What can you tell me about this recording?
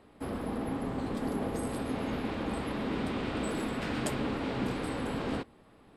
GunRange Mega1
Retracting target sounds, guys talking in gun range booth, guy saying ‘dirty harry style’, gun shells on floor, lock and load, guy saying ‘ready to go’
22, 9, caliber, facility, gun, indoor, millimeter, nine, range, shots, twenty-two